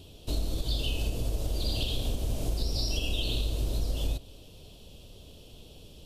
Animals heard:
Eastern Phoebe, Red-eyed Vireo